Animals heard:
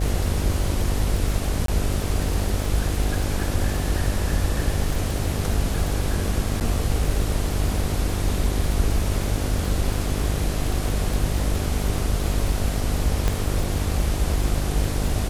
Pileated Woodpecker